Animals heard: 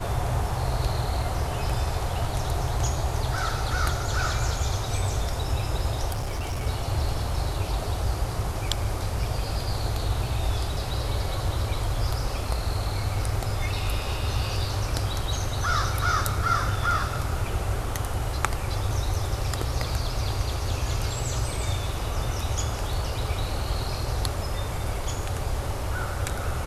American Crow, American Goldfinch, Blackburnian Warbler, Downy Woodpecker, Red-winged Blackbird, Song Sparrow, Swamp Sparrow